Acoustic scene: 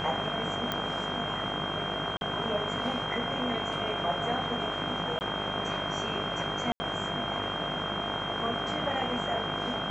subway